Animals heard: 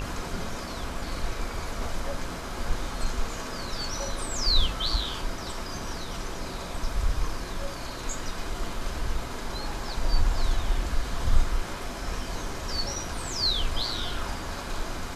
Rufous-collared Sparrow